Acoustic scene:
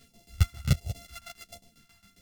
park